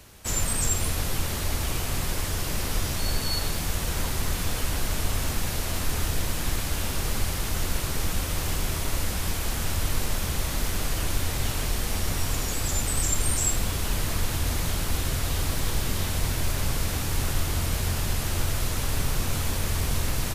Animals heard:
Black-throated Green Warbler, Blackburnian Warbler